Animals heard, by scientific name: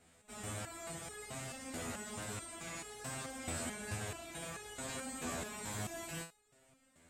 Platypleura kaempferi